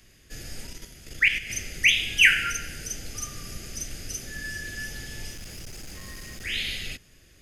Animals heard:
Black-faced Antthrush, Screaming Piha